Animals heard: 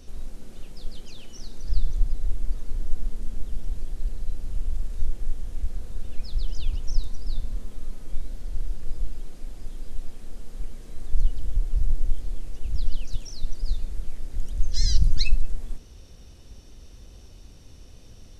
Hawaii Amakihi, House Finch